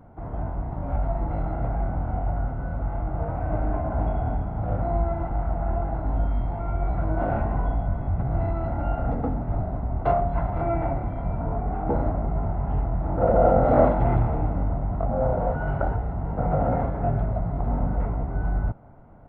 wharf island
processed sound of creaking platforms at the port of Genova.
creak, platform, processed